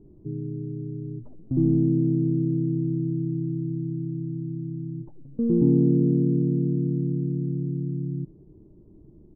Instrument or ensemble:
electric guitar